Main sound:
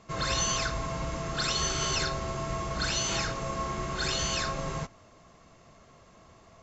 slide rail